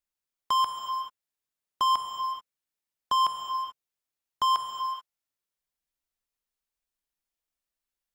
heart rate monitors
A resting heart rate monitor. (Musical Note: C)
rate, heart, monitor